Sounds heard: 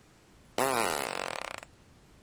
fart